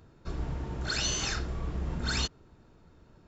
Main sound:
slide rail